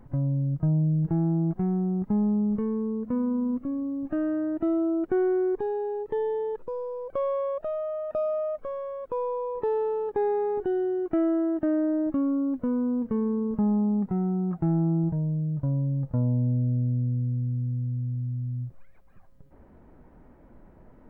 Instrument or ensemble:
electric guitar